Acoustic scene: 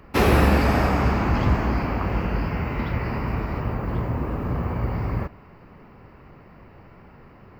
street